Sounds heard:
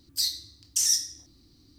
squeak, wild animals, animal